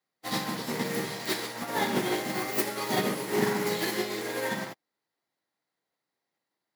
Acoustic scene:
cafe